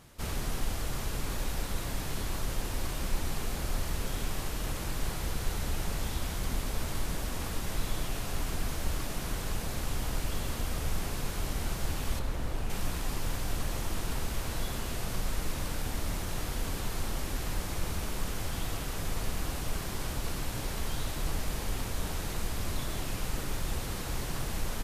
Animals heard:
Blue-headed Vireo